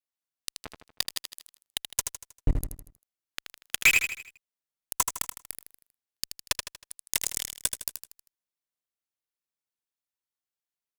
Me crushing a soda can with a seat clamp.